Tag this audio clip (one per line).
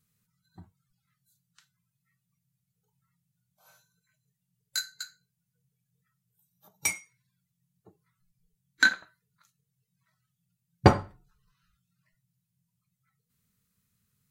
boil
coffee
cup
household
kitchen
pour
short
sink
spoon
stir
throw
water